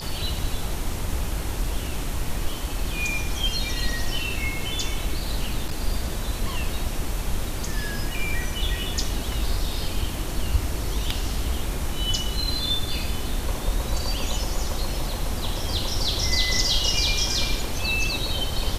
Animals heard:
Chestnut-sided Warbler, Eastern Wood pewee, Hermit Thrush, Indigo Bunting, Ovenbird, Red-eyed Vireo, Rose-breasted Grosbeak, Yellow-bellied Sapsucker